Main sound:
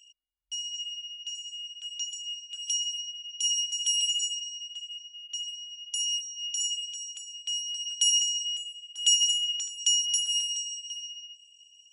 bell